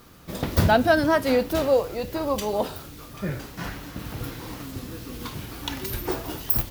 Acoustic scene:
restaurant